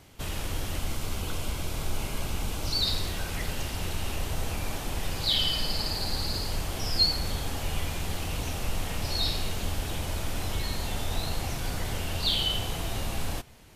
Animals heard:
Blue-headed Vireo, Eastern Wood pewee, Ovenbird, Pine Warbler, Red-winged Blackbird